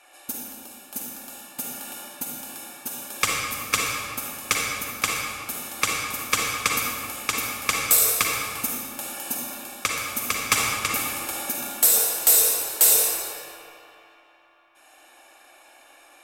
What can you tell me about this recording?
jazz beat using an SPD-20